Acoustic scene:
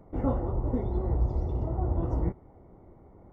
park